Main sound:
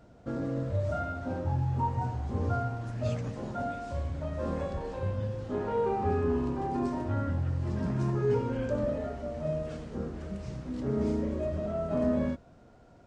piano